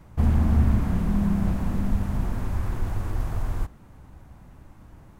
A large truck (a garbage truck if I remember right) driving by. In stereo